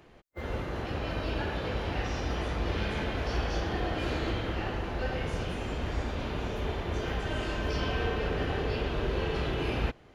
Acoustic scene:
subway station